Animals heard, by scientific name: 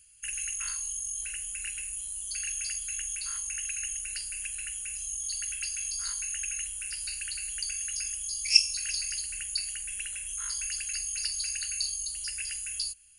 Dendropsophus minutus, Dendropsophus nanus, Leptodactylus podicipinus, Scinax fuscovarius